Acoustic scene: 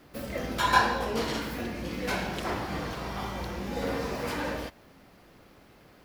crowded indoor